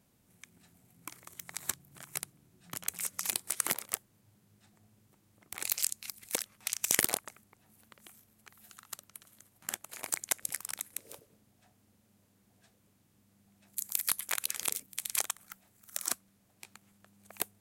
Candy Wrapper Foley!